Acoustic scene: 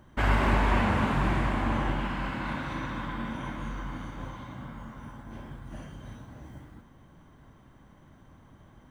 street